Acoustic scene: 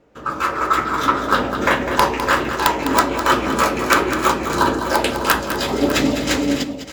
restroom